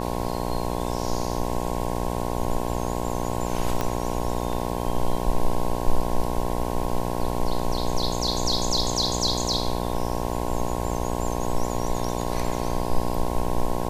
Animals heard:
Black-and-white Warbler, Black-capped Chickadee, Black-throated Blue Warbler, Black-throated Green Warbler, Ovenbird